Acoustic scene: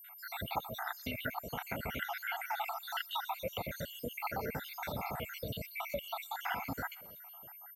park